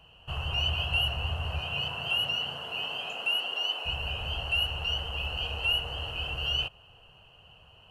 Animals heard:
Northern Cardinal